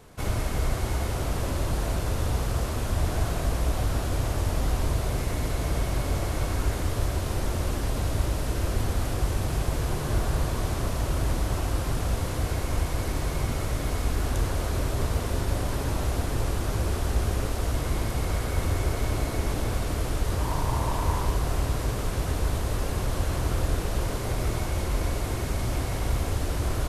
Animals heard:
unidentified bird